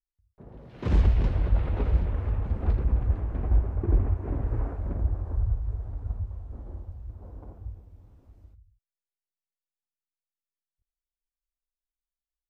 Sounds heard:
thunder, thunderstorm